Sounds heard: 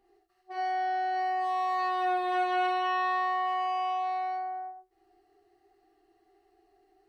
wind instrument and woodwind instrument, musical instrument, music